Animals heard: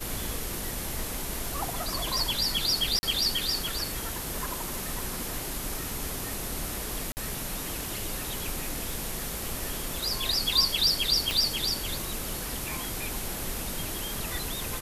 Hawaii Amakihi, House Finch, Wild Turkey